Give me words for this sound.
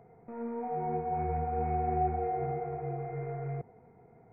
070 Cirque de la vie
I came across some old recordings that I made of an old and rather huge barrel-organ at a fair. I did some processing and adjustments and this beautifully sad sound turned up. I used it in a piece called "Sometimes Towards Eden" at the very beginning.
070-bpm, barrel-organ, melancholic, melodic, mono, parish-fair, processed, sad, sometimes-towards-eden